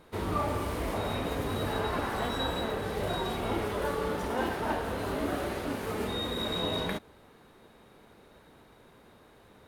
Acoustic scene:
subway station